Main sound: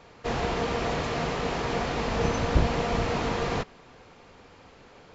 fan